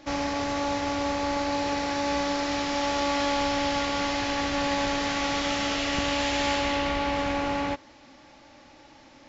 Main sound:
fan